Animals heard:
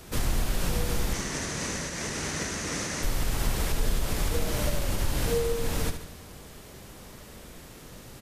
Mourning Dove